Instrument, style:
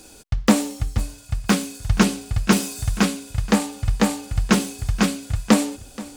drum kit, rock